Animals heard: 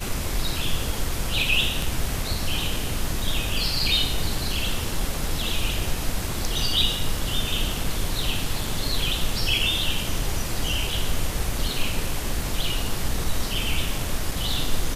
Black-and-white Warbler, Ovenbird, Red-eyed Vireo